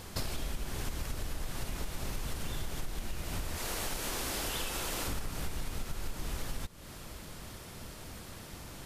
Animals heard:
Pine Warbler, Red-eyed Vireo